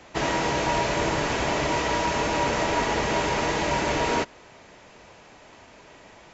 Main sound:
fan